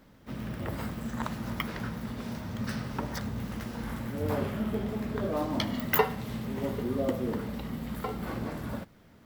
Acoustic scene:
restaurant